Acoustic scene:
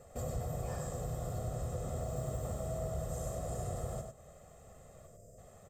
subway